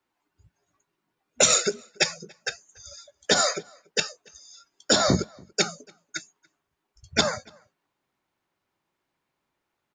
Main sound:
cough